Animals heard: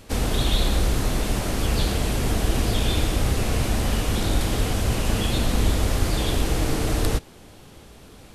Red-eyed Vireo